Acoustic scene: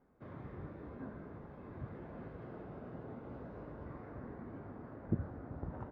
residential area